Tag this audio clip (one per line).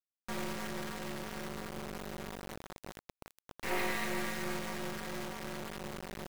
Field-recording
Gothic
Germany
Church-bells